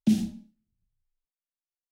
fat snare of god 022
This is a realistic snare I've made mixing various sounds. This time it sounds fatter
drum, fat, kit, realistic, snare